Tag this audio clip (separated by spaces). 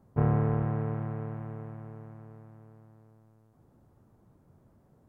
pad note sound-design evolving nord digital fm drone multisample multi-sample